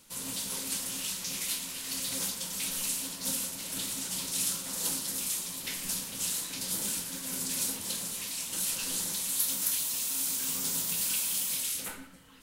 washing up scissors 01
Walking to the other side of small hard surface room, switching on tap and washing scissors in a metal sink under the slow running water. Turns of tap and returns.
Recorded with H4N Zoom.
Hairdresser, salon, scissors, washing